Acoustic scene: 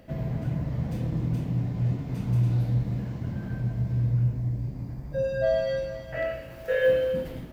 elevator